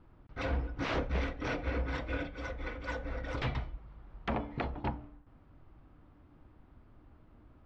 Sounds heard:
sawing, mechanisms, tools